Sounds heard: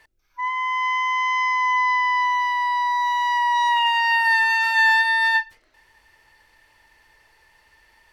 wind instrument and woodwind instrument, musical instrument, music